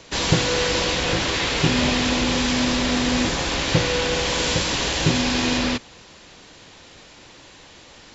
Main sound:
slide rail